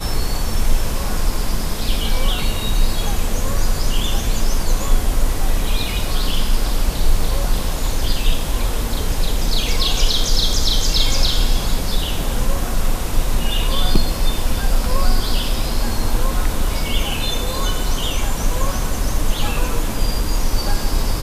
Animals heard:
Black-and-white Warbler, Canada Geese, Eastern Wood pewee, Hermit Thrush, Ovenbird, Pine Warbler, Red-eyed Vireo